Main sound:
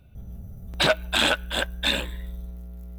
throat clearing